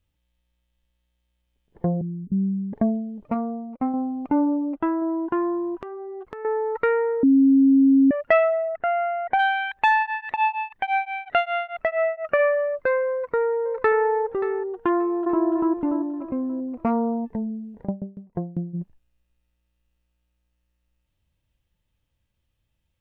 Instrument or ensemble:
electric guitar